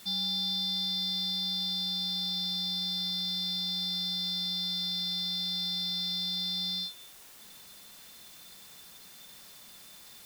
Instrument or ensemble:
alto saxophone